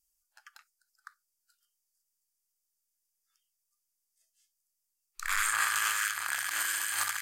Vibrating a spray can's lid: Vibrated with an electric razor, rattling noises.
can, Lid, rattle, razor